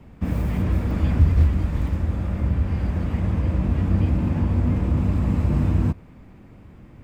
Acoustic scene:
bus